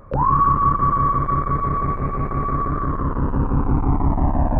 RESO SREAM 2 D
Korg Polsix with a bad chip
bass, d, droning, modulating, reso